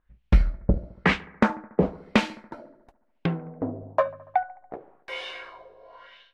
Po-33 Drum kit Natural Drums
(The Po-33 splits one sound file into a kit of 16 sounds. Hence why a sample pack like this is appreciated)
This one on the themes of an acoustic drum kit
By SoneProject :
Processing was done to set the sound in Mono, Hats overlayed on kicks/snares to save on the sampler's polyphony, Kick overlayed, trimmed a bit, normalized.
Hope you enjoy :)
drum, kit, Operator, percussion, po33, Po-33, Pocket, samplepack, Teenage-engineering